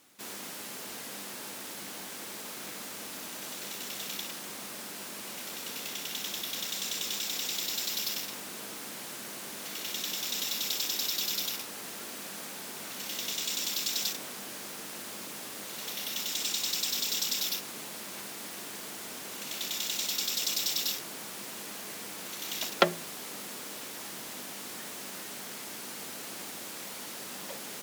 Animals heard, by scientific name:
Chorthippus biguttulus